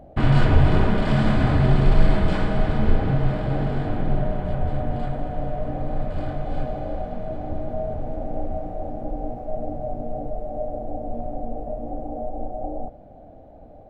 made with vst instruments
noise, background, futuristic, emergency, drone, deep, machine, bridge, soundscape, impulsion, drive, ambient, space, ambience, pad, effect, starship, spaceship, dark, future, sci-fi, electronic, fx, Room, hover, energy, rumble, engine, atmosphere, sound-design